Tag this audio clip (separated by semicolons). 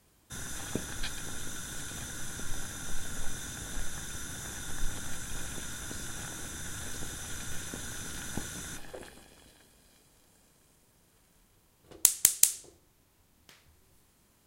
beans; cooker; cooking; sizzling